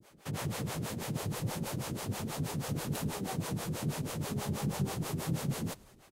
Czech Bohemia Deer Distant
Deer calling and rutting in Czech Republic Bohemia area
Distant
creepy, animal, nature, countryside, deer, gutteral, field-recording